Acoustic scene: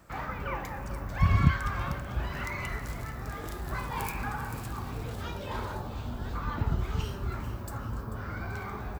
residential area